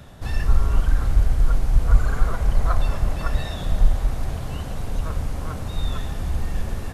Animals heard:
Blue Jay, Red-bellied Woodpecker